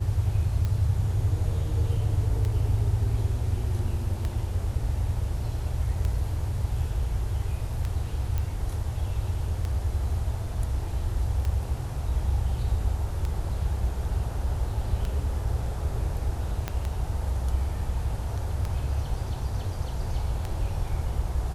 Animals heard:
Ovenbird